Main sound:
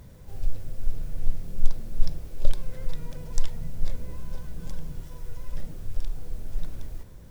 mosquito